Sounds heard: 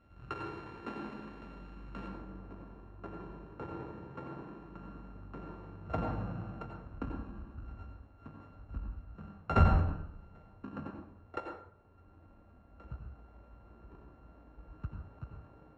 door open close, footsteps, light switch